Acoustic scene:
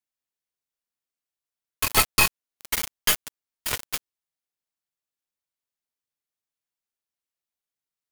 kitchen